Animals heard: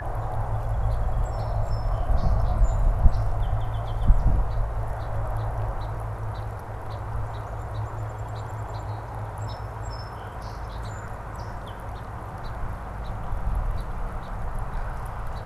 Song Sparrow